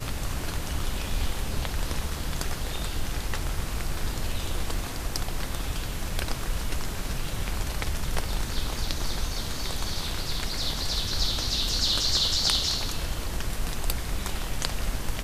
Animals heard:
Ovenbird, Red-eyed Vireo